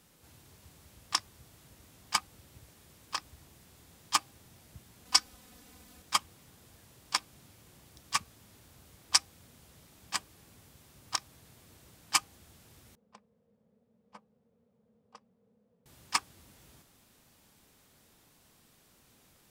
Plastic Quartz clock ticking
Cheap plastic clock ticking, close perspective